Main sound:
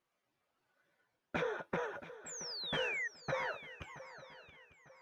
cough